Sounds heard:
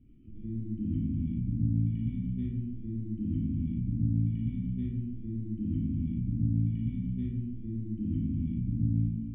bass guitar, guitar, plucked string instrument, musical instrument, music